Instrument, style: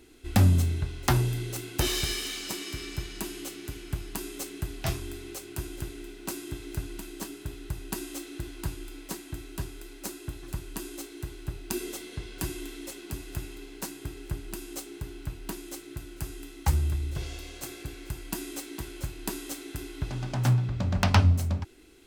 drum kit, latin